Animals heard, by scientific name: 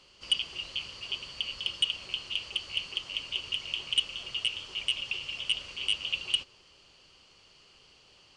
Boana faber, Elachistocleis bicolor, Sphaenorhynchus surdus